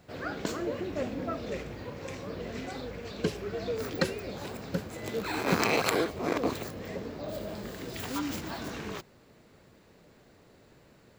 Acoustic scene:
park